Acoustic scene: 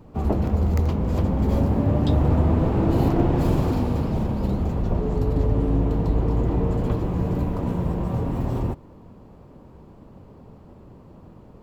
bus